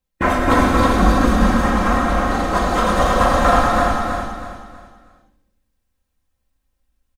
door metal knock heavy bang from other side
recorded with Sony PCM-D50, Tascam DAP1 DAT with AT835 stereo mic, or Zoom H2
bang, door, from, heavy, knock, metal, other, side